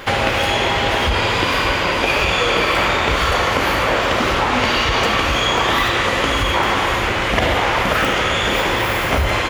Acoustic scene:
subway station